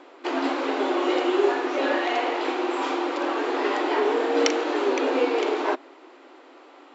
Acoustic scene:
restaurant